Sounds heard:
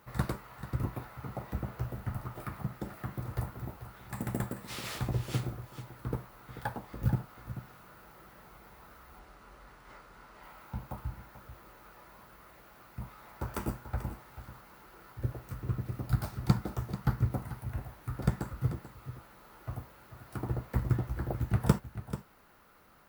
keyboard typing